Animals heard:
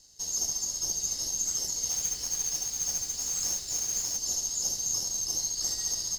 Black-faced Antthrush, Black-throated Antbird, Blue-gray Saltator, Gray-fronted Dove, Undulated Tinamou